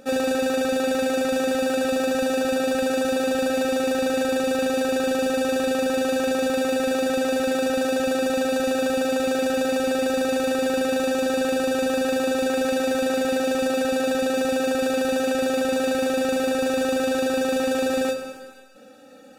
8 Bit Arp
A chiptune lead arp I made with GMS in FL Studio Mobile.
8-bit, Arp, game, analog, chiptune, synthesizer, lead, synth, retro